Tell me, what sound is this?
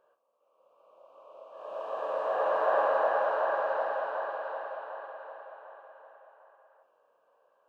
A lot of effort and time goes into making these sounds.
Strange sounds emanating from places best forgotten.
Produced with Ableton.